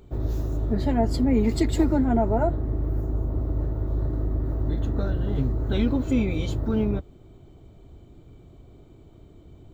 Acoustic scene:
car